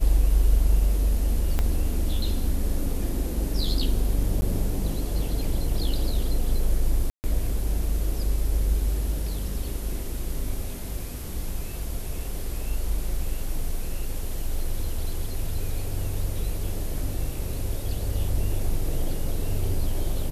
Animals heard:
Eurasian Skylark, Hawaii Amakihi